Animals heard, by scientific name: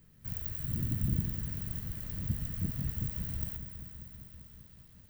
Conocephalus dorsalis